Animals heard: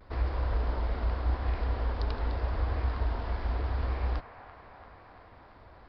Mallard